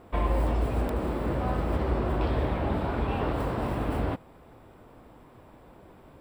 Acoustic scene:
subway station